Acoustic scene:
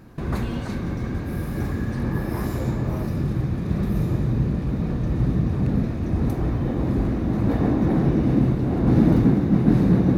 subway